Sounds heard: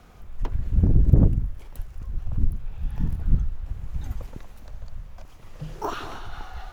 wind, car, motor vehicle (road), vehicle